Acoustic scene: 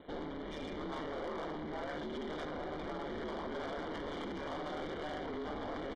crowded indoor